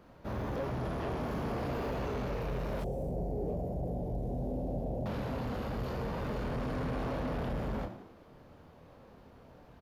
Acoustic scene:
street